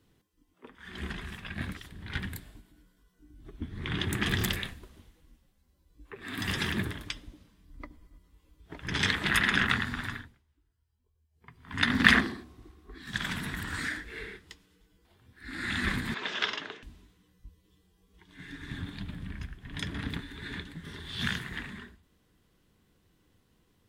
Low rumble of an office chair rolling and dragging against the floor. Multiple takes, slow/long and fast/short ones.
Recorded with a RØDE Videomic from close range.
Processed slightly, a little hiss remains.